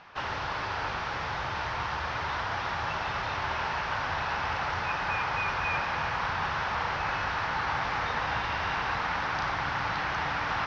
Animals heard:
Tufted Titmouse